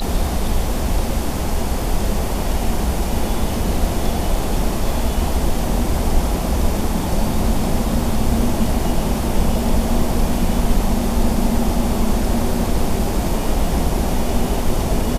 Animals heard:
Red-breasted Nuthatch